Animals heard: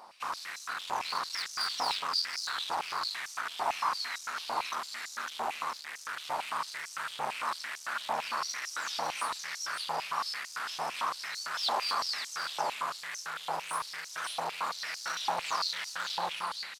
Rufous-collared Sparrow